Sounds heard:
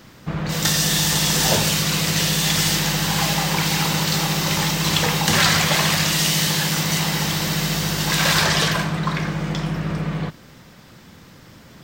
microwave, running water